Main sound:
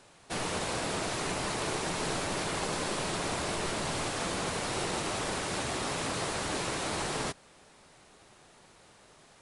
stream or river